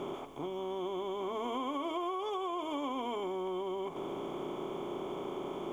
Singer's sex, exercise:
male, scales